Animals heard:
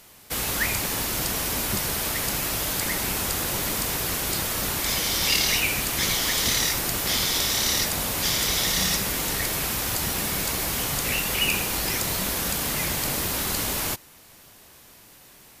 Ring-necked Dove